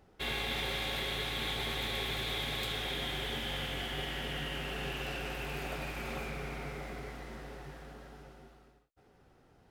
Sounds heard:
sawing, tools